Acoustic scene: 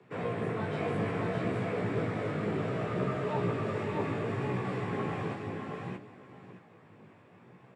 subway